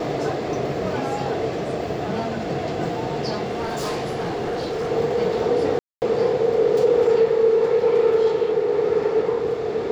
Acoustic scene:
subway